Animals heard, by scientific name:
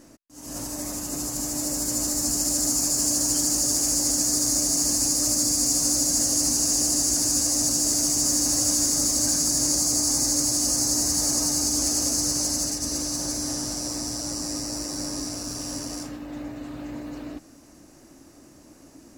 Neotibicen linnei